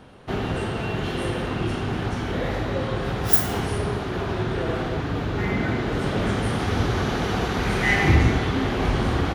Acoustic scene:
subway station